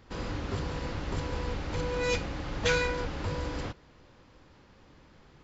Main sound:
slide rail